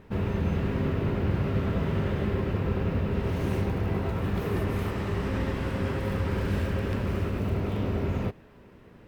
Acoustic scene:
bus